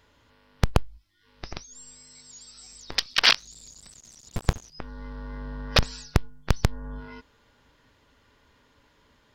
Mute Synth Clicking 008
Small clicking sounds from the Mute Synth.
Actually one of the best 'clicking' samples from the Mute Synth. - Many tiny varied sounds in here, if this is your thing.
Should be good raw material for musical genres such as glitch.
Mute-Synth, click, clicking, electronic, glitch, noise